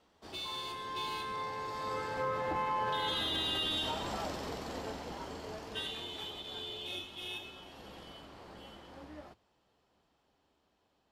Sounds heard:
chatter, traffic noise and roadway noise, vehicle horn and car horn and honking, engine, car, motor vehicle (road), vehicle, alarm, human group actions